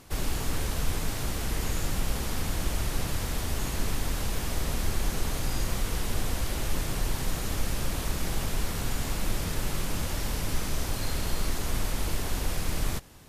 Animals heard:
Black-throated Green Warbler, Golden-crowned Kinglet